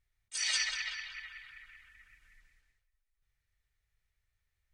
Knife slapback
Sharpening a knife with added delay and reverb.